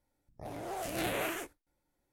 One of many recordings of me zipping up my jacket in a soundproofed room.